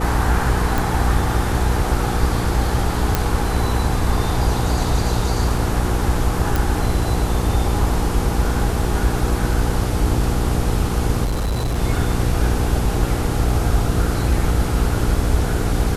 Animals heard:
American Crow, Black-capped Chickadee, Ovenbird